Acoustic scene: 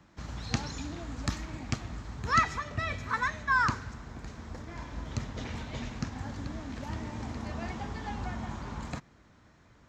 residential area